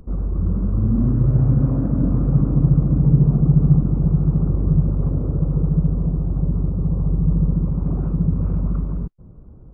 motorboat passes underwater sound
For a motorboat promotional video I was looking for underwater sounds. Than modified a motorboat sound recorded on field with audition and thats the result.
ambience, ambient, balaton, boat, field-recording, lake, modified, motorboat, natural, nature, trial, underwater, water